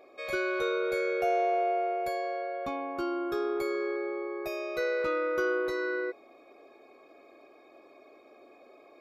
Felt Bells Melody
Key of D#m, 100 bpm.